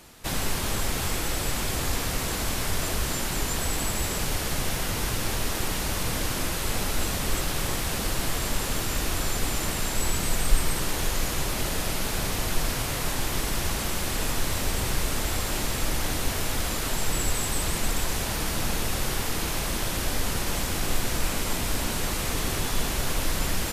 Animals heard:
Golden-crowned Kinglet, Mountain Chickadee